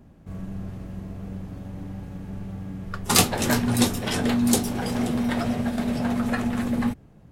velociraptor tongue flicker